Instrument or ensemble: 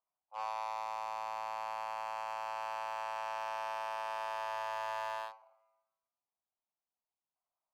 accordion